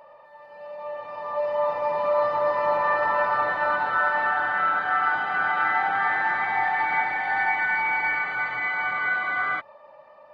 Can use without credit but I'd love to see where it's used so don't be shy to share your work with me!
Made by randomly mashing the high notes on my keyboard and having the reverb all the way up and the dry down. Simple but very effective.